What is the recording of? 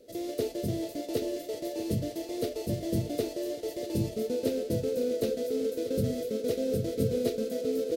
Electronic-symphony-synth-loop-112-bpm
electro, techno